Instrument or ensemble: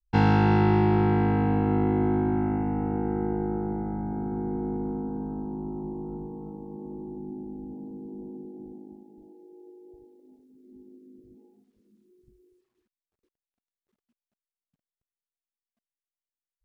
harpsichord